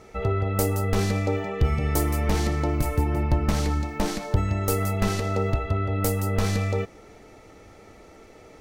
MUSIC LOOP001
loop of rhythm and instruments
bass, guitar, instruments, loop, rhythm